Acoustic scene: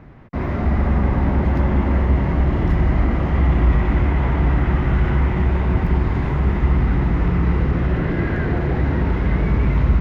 residential area